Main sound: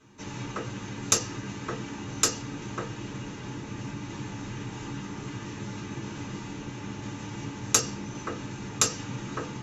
valve